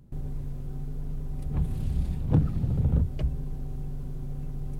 After the rain drops on my car recording, I carelessly turned on wipers while the windshield was wet without recording it. Then of course I couldn't just let it go and move on so I had to record a lame substitution, this is an almost completely dry windshield being violated by a dry rotted wiper blade.
car, field-recording